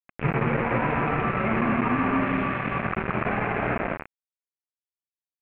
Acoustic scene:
crowded indoor